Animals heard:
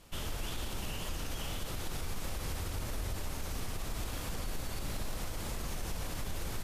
Black-throated Green Warbler, Scarlet Tanager